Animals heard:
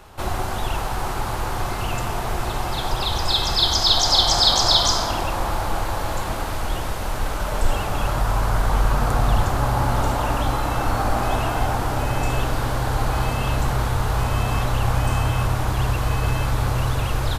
Ovenbird, Red-breasted Nuthatch, Red-eyed Vireo